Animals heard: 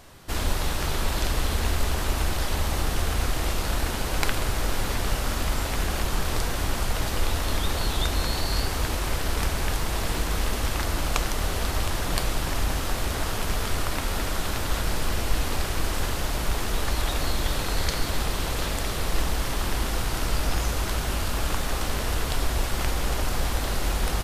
Black-throated Blue Warbler